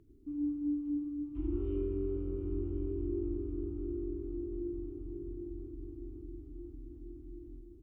juskiddink Tuning a Roland Oetter acoustic guitar vocalling-rwrk
remix of "Tuning a Roland Oetter acoustic guitar" added by juskiddink (see remix link above)
slow down, filter, stereo tremolo, reverb